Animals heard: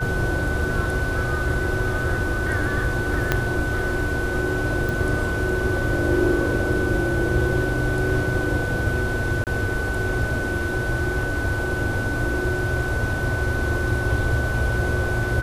American Crow